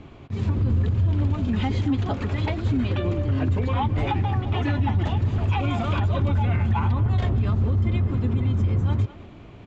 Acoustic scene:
car